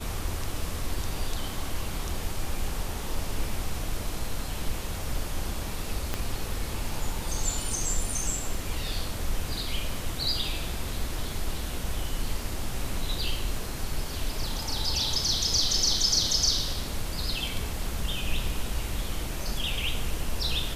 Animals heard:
Black-and-white Warbler, Ovenbird, Red-eyed Vireo